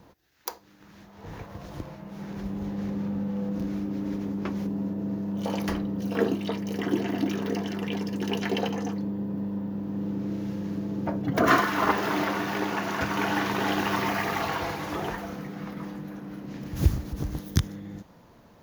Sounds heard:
light switch, toilet flushing